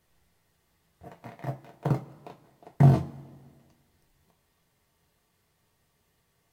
romper esplotar arrancar